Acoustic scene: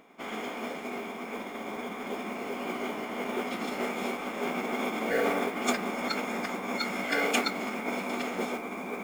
car